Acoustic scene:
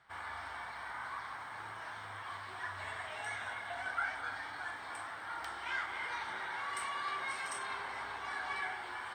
residential area